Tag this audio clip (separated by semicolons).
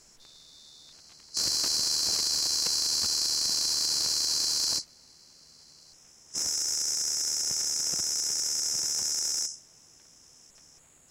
Kulturfabrik; Synthesizer